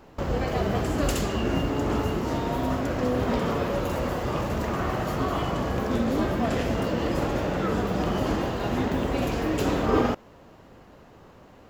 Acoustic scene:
crowded indoor